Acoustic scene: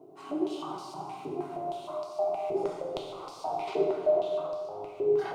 cafe